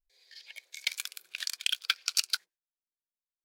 SFX wood cracking
SFX, wood, crack, destroy, burst, break, destroy
burst, crack, break, wood, SFX, destroy